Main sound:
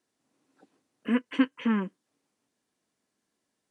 throat clearing